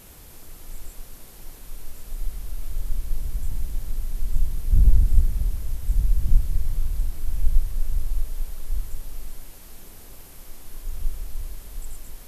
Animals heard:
White-crowned Sparrow